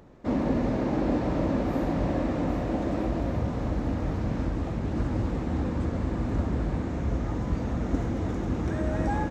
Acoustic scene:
subway